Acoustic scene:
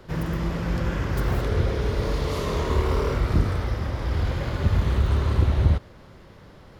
street